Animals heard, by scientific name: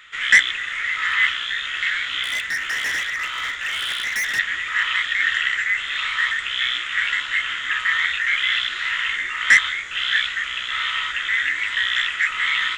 Boana bischoffi, Leptodactylus latrans, Scinax perereca, Sphaenorhynchus surdus